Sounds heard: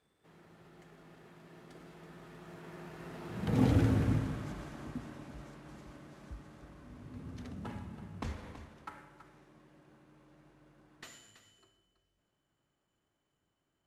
microwave, wardrobe drawer open close